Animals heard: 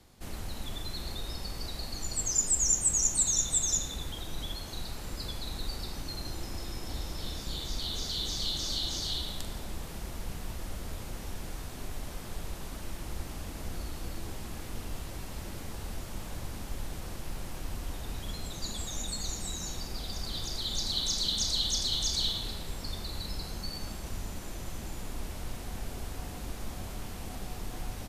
Black-and-white Warbler, Black-throated Green Warbler, Ovenbird, Winter Wren